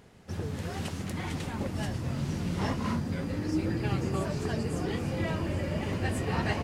A mid-day journey on the Underground's Northern Line. Goes from Euston to Charing Cross stations, stopping at Goodge Street, Tottenham Court Road and Leicester Square stations. Train arrives and departs from stations, opening doors and closing doors, in-train announcements. Recorded 19th Feb 2015 with 4th-gen iPod touch. Edited with Audacity.